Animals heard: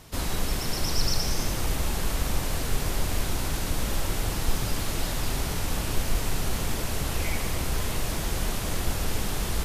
Black-throated Blue Warbler, Veery